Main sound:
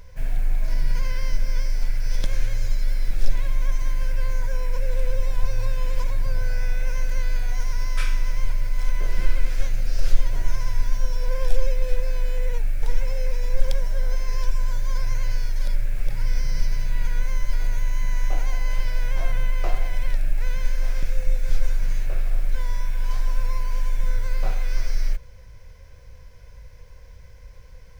mosquito